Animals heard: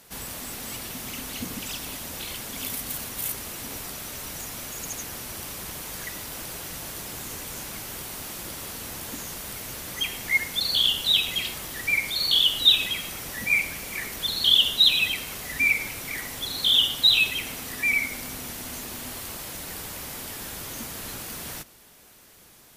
Spotted Morning-Thrush